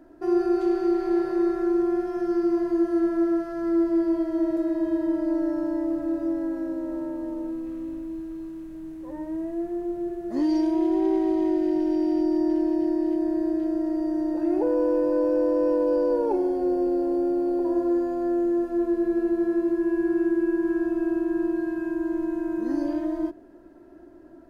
Sudet ulvovat / Wolves howling, small pack, frost snapping
Pieni lauma susia ulvoo. Välillä pakkanen naksahtaa puissa.
Paikka/Place: Suomi / Finland / Ähtäri
Aika/Date: 21.04.1994
Wolf, Susi, Finnish-Broadcasting-Company, Suomi, Field-Recording, Wildlife, Wild-Animals, Finland, Soundfx, Yleisradio, Tehosteet, Animals, Yle